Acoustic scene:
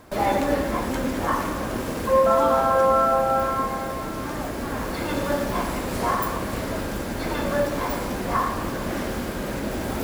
subway station